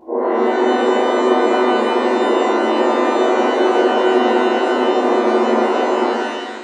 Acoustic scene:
restroom